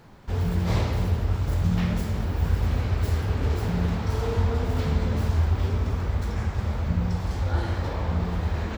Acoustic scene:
cafe